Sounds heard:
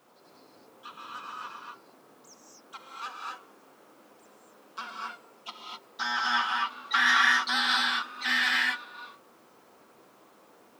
bird vocalization and bird call and bird song, fowl, bird, wild animals, animal, livestock and farm animals and working animals